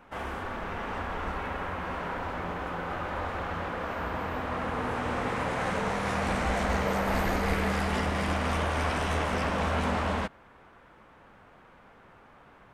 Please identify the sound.
Night time Highway
recording of a highway during the evening
cars, field, h4n, recording, zoom